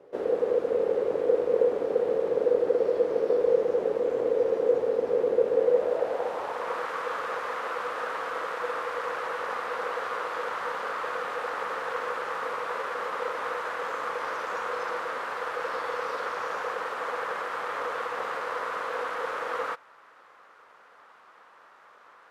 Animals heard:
Black-throated Blue Warbler, Brown Creeper